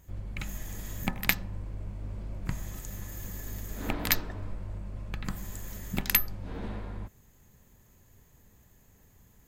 STE-002 Fountain Button + Water falling
Actioning the button of a water fountain from the university + the sound of water falling